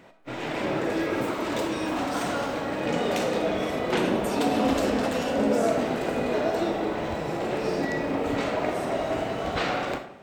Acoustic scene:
crowded indoor